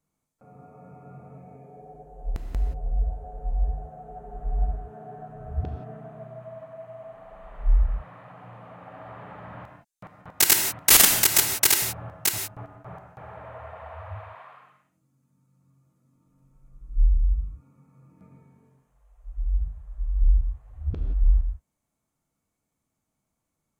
Swamp chaos
Very bizarre sounds emanating from the dark deep bowels of the balmy and humid swamplands!
CAUTION! Due to the frightening nature of this clip, parental advisory is recommended!
LOL!